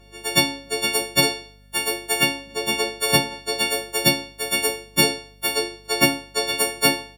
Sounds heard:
drum, drum kit, percussion, musical instrument, music